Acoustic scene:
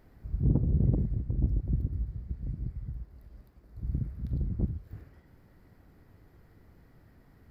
residential area